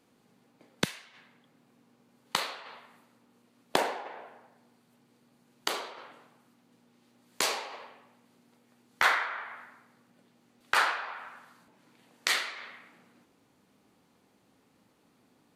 several different tonalities & intensities of claps in the foyer
kind of a small-hall-like reverb
Recorded at a coffee shop in Louisville, CO with an iPhone 5 (as a voice memo), edited in Audacity